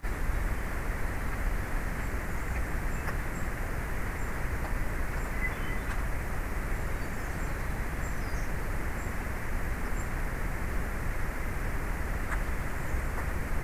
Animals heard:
Black-and-white Warbler, Black-throated Green Warbler, Golden-crowned Kinglet, Hermit Thrush, White-throated Sparrow, Winter Wren